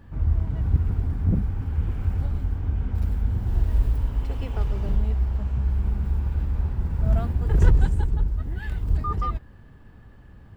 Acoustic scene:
car